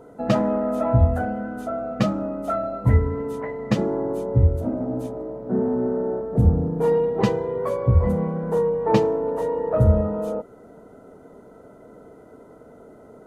I just need to close my eyes (without voice)
chill, chill-hop, chillhop, fi, hop, jazz, jazz-hop, jazzhop, lo, lo-fi, lofi